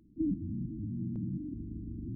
YP 120bpm Plague Beat A05
Add spice to your grooves with some dirty, rhythmic, data noise. 1 bar of 4 beats - recorded dry, for you to add your own delay and other effects.
No. 5 in a set of 12.
drum-loop, percussive, 1-bar, glitch, glitchy, percussion, data, minimal, loop, digital, glitchcore, rhythmic, beat, urban, uptempo, rhythm, drum-pattern, up-tempo, minimalist, percs, percussion-loop, 120bpm, drums, noise, idm, 120-bpm, dance, electronic, drum, 4-beat